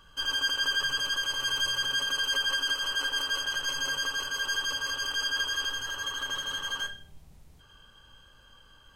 violin tremolo G5
violin, tremolo